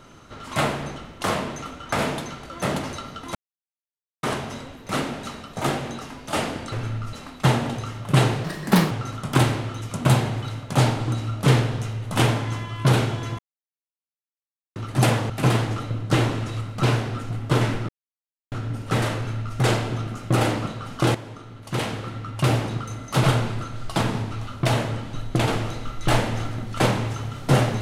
Street protest due to electrical power shutdown, Buenos Aires, Feb. 2015
batucada, gritos, protesta, Riot, street-protest